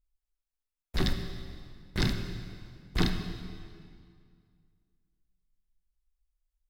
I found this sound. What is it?
cheap chinese clock machine, recorded with SM58